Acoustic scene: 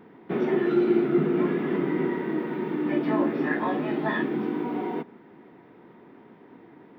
subway